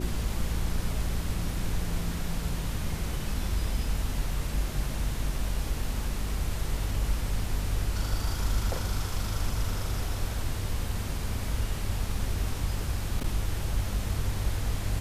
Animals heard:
Black-throated Green Warbler, Hermit Thrush, Red Squirrel